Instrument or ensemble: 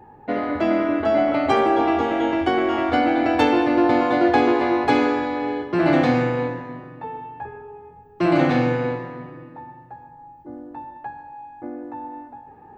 solo piano